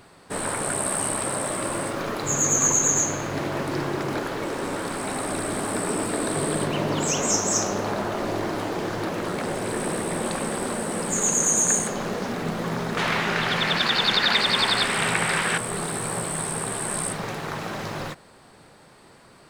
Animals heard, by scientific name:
Tettigonia caudata